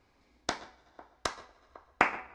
One clap processed